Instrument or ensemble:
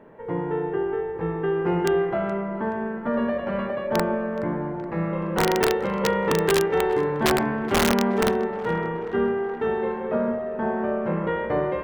solo piano